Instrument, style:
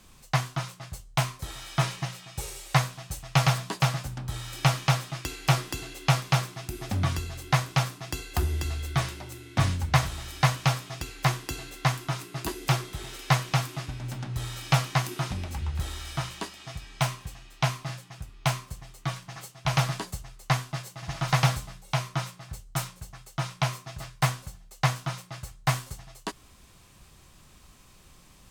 drum kit, latin